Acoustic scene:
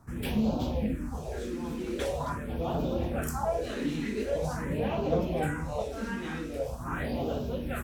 crowded indoor